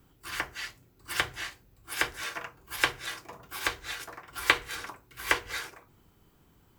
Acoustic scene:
kitchen